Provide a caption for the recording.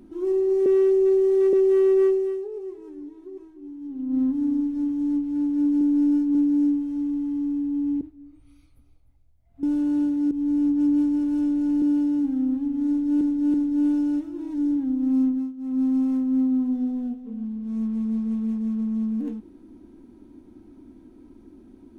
Native American Style A3 Bamboo Flute
I warm up with a few runs around one minute. I was working with my interface and laid this sample down. It is a Native American Style Flute made of bamboo with a fundamental note of A3. Thought I would stick it on here to give back a little.
Flute, A3, Low, Native, Bamboo